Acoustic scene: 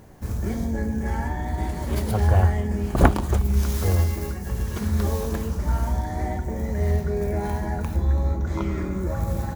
car